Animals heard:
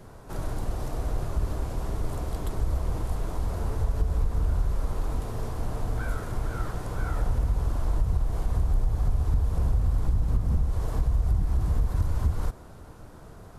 American Crow